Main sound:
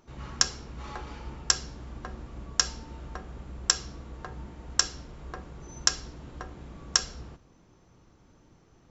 valve